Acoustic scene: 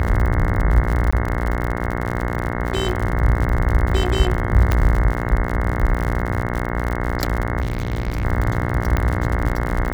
car